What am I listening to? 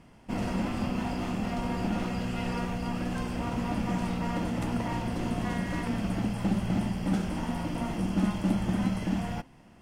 "Peach Festival.." is composed entirely of field recordings I took while finishing up my debut album near the end of 2012. At the time I was mainly staying with my parents in Romeo, MI, a very small rural town that was celebrating its annual "Peach Festival" at the time. There were a wealth of sounds to capture in this environment, and the best few made it into this soundscape:
-a peaceful church bell melody from about 1/2-1 block away
-a middle school football team cheering back-and-forth with their cheerleader counterparts (this section taped during the rehearsal for a parade)
-crickets, birds, dogs barking, foot steps on sidewalk, and other small-town ambiance (someone hammering away at something?)
-a pee wee football practice from about 100 yds (coaches whistles, kids yelling)
-cars passing
-a marching band warming up
Stefanski, general-noise, ambient, soundscape, ambiance, field-recording, nature, ambience, R, bells, found-sounds, kids, background-sound, J, atmosphere